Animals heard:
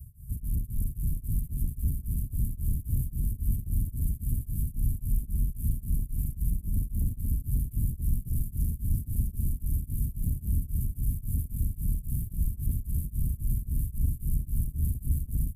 Hermit Thrush, Ovenbird, Red-eyed Vireo